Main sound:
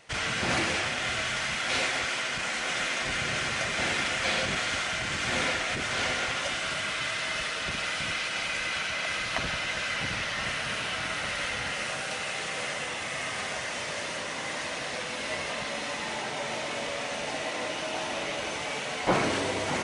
train